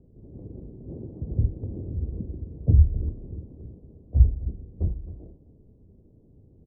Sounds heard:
footsteps